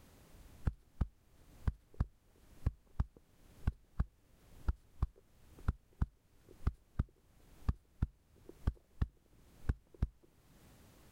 Hearbeat simulated by knocking against my sternum with my fist. First louder, then softer. Recorded indoors on a Zoom H1n.
beating, chest, heart, heartbeat